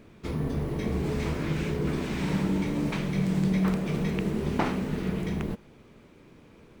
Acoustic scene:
elevator